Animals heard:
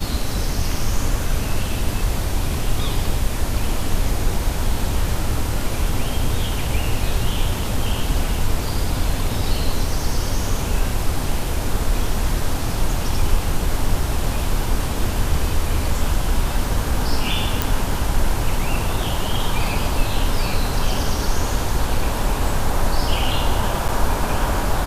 American Robin, Black-throated Blue Warbler, Red-eyed Vireo, Yellow-bellied Sapsucker